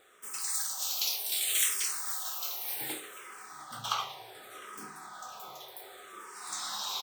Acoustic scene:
restroom